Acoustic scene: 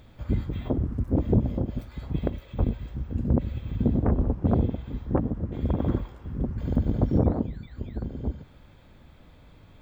residential area